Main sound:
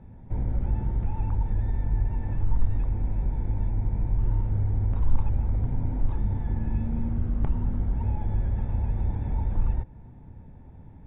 mosquito